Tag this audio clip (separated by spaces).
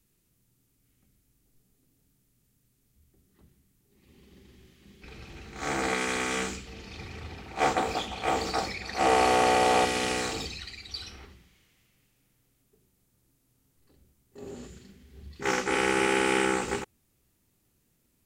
handwerker bohrmaschiene drill craftsman hammer